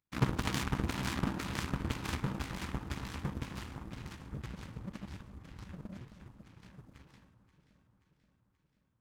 Analog Sandstorm was made with a Triton, and 2 Electrix effect processors, the MoFX and the Filter Factory. Recorded in Live, through UAD plugins, the Fairchild emulator,the 88RS Channel Strip, and the 1073 EQ. I then edited up the results and layed these in Kontakt to run into Gating FX.
Analog-Filter, Noise, Distortion, Electrix, UAD